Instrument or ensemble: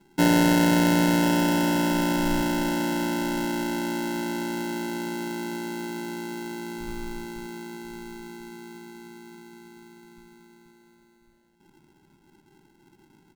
harpsichord